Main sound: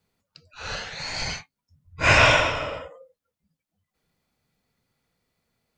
sigh